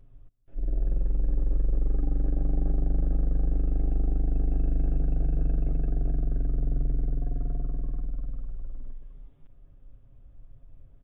Monster Long Rumble 3
A long monster rumble.
fantasy, monster, long, rumble, creature